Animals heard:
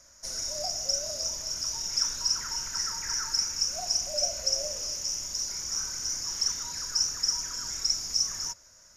Forest Elaenia, Plumbeous Pigeon, Pygmy Antwren, Thrush-like Wren, Undulated Tinamou, unidentified bird